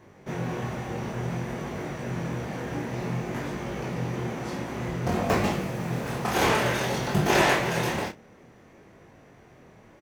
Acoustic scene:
cafe